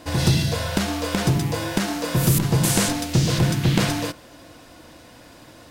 UF-Nervous Pursuit
Excited and aggressive piece of music. Made with Nlog PolySynth and B-step sequencer, recorded with Audio HiJack, edited with WavePad, all on a Mac Pro.